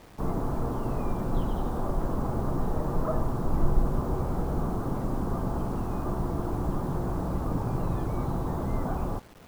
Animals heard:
Golden-faced Tyrannulet, Rufous-collared Sparrow